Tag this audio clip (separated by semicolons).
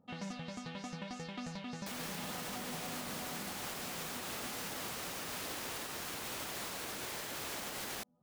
synthesizer; arp; wahwah